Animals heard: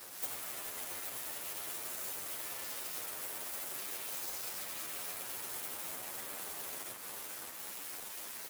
Gray Catbird